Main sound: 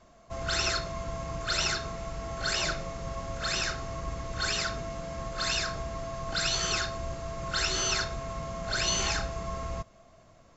slide rail